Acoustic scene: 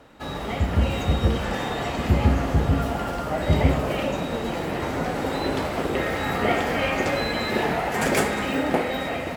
subway station